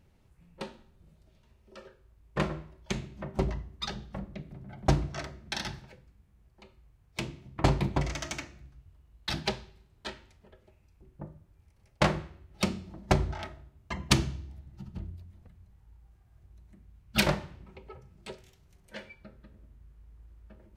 window with heavy metal frame latch open close creak squeak various
close, creak, frame, heavy, latch, metal, open, squeak, window